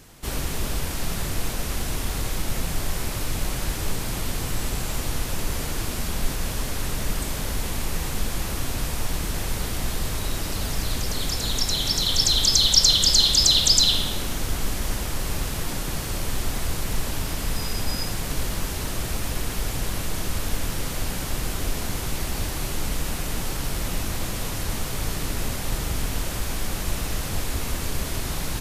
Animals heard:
Black-throated Green Warbler, Golden-crowned Kinglet, Ovenbird